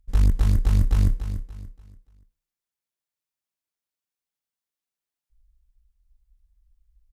Reece Bass 1 Stabs BPM 174 G
BPM: 174 - KEY: G - Just some bass stabs.
Made in Reason!
bass, drumnbass, reece, drumandbass, dnb